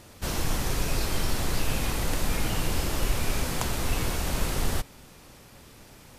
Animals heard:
American Robin